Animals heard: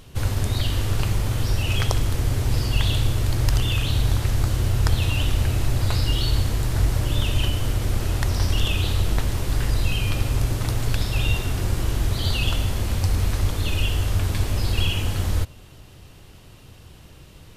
Red-eyed Vireo